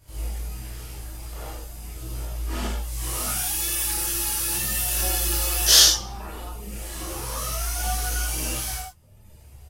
dental-procedure1
Recent visit to dentist, very close mic'ing. ambient noise in background
cleaning, dental, dentist, drill, teeth, teeth-cleaning, tooth